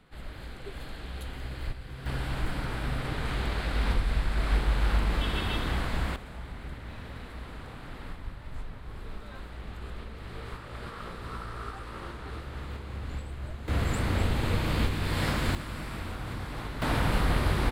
Goodge St - Tottenham court road ambience:Horrible man in spearmint rhino
Goodge St - Tottenham court road ambience: Horrible man in spearmint rhino
background-sound, ambient, london, atmosphere, general-noise, ambience, ambiance, soundscape, city, field-recording